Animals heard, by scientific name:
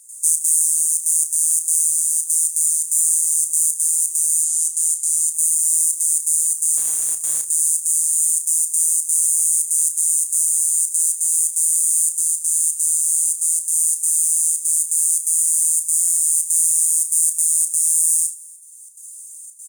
Diceroprocta eugraphica